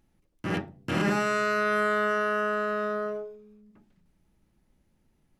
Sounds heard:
bowed string instrument, musical instrument, music